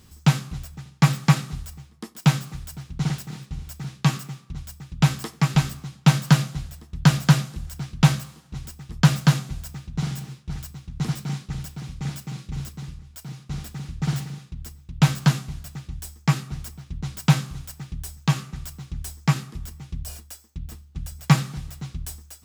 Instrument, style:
drum kit, latin